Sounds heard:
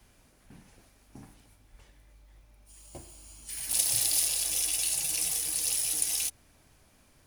footsteps, running water